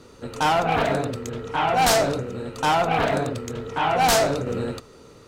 hey listen pal, I really don't appreciate you coming here. I truly don't. If you dare cross me, that's fine.
afraid, spectre, impending, imaginair, atmos